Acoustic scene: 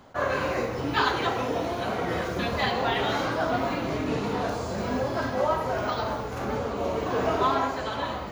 crowded indoor